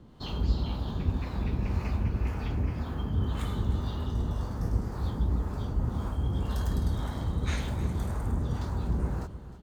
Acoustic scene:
park